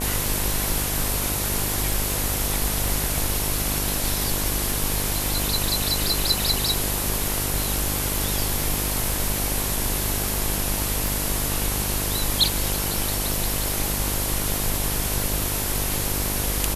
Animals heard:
Hawaii Amakihi